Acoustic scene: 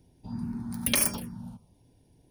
kitchen